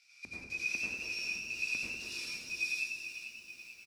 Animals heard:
Thrush-like Wren, White-throated Toucan